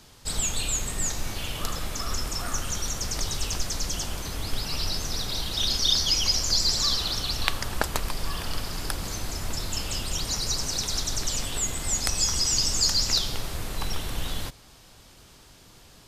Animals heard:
American Crow, Black-and-white Warbler, Chestnut-sided Warbler, Chipping Sparrow, Mourning Warbler, Red-eyed Vireo, Tennessee Warbler, Yellow-rumped Warbler